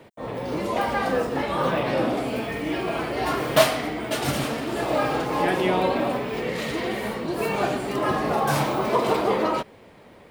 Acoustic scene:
cafe